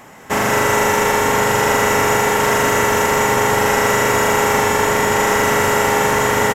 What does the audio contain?
RomaBenzinaioGas viaPomonte
Gas station in via Pomonte, Rome, Italy. Recorded with a Zoom H2 near the pressure machine.